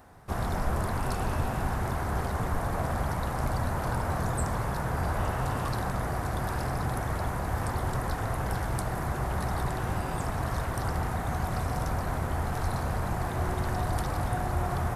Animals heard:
Tufted Titmouse